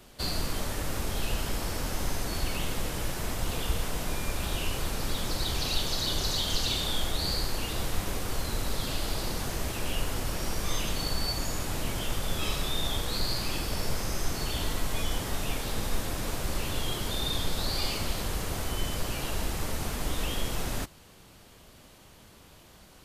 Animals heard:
Black-throated Blue Warbler, Black-throated Green Warbler, Hermit Thrush, Ovenbird, Red-eyed Vireo